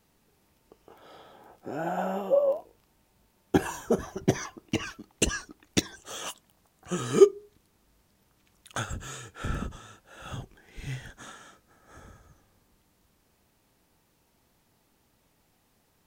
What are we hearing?
Man begs to be saved while dying.